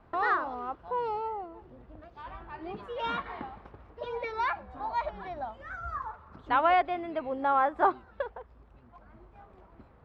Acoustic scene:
park